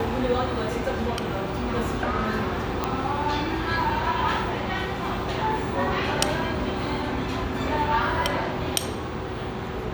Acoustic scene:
restaurant